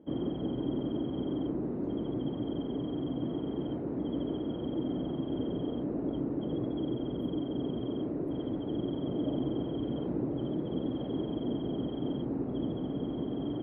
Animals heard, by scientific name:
Teleogryllus commodus